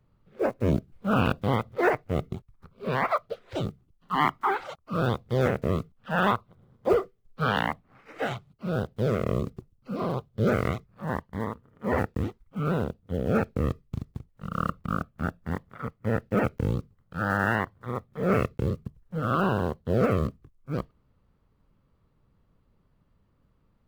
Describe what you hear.
Rubber Squeak Type 07 192 Mono
Using a wet rubber sandal to produce a range of different rubber squeaks. Intended for foley but possibly useful for more abstract sound design & creatures.
comical, creak, formant, rubber, squeak, squeaking, squeaky, vowel, wet